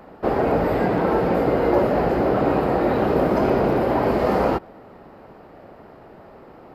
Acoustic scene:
crowded indoor